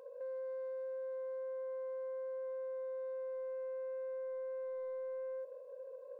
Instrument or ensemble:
french horn